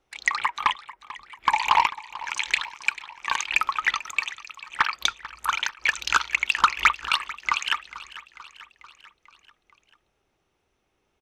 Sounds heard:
fill (with liquid), liquid